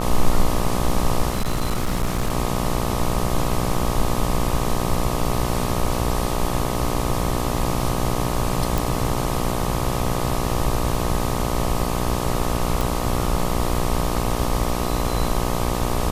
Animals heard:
Black-throated Green Warbler